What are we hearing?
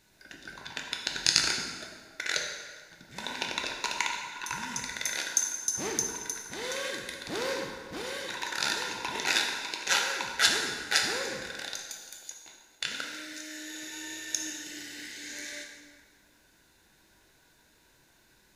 A long stereo mix of all the wacky desktop sounds. I have absolutely no idea what this can be used for :)
household, mad, effects, crazy, long, multiple, sounds, desktop, noise, mix, weird, workshop, stereo